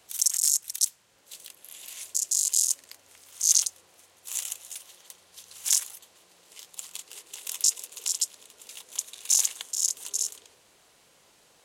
Insect buzz scurry heast bug electrical distorted pbol 77mel 190906
Close up, cicada on the ground, scurrying around, intermittent loud buzzing. Homemade parabolic with EM172s.